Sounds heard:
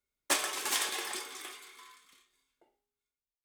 crushing